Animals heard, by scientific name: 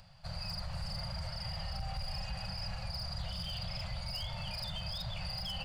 Gryllus campestris